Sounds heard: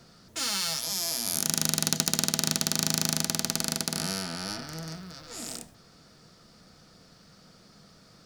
squeak, cupboard open or close, door, domestic sounds and home sounds